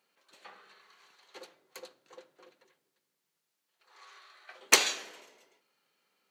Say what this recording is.
stove open close
open and close a stove
kitchen, stove, open, close